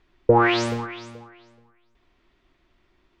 wah synth sound mad with Alsa Modular Synth
wah, synth